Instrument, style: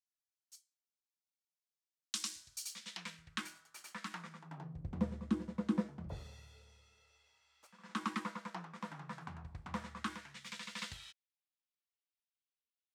drum kit, hiphop